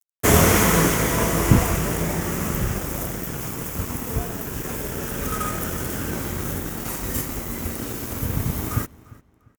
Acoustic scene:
residential area